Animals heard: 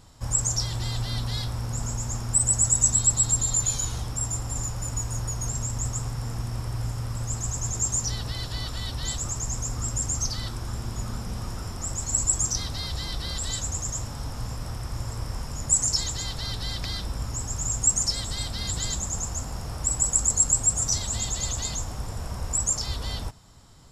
Black-capped Chickadee